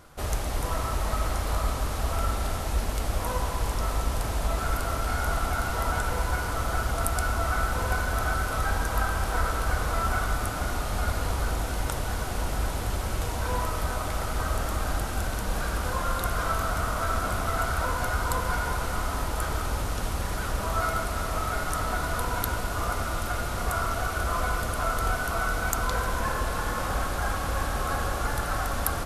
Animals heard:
American Crow, Canada Goose